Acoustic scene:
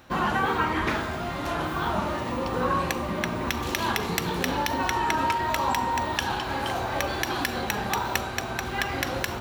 restaurant